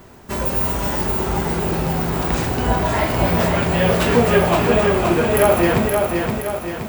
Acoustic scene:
cafe